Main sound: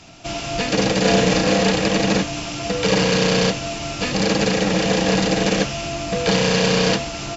slide rail